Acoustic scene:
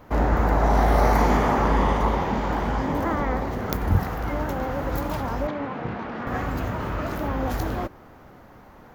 street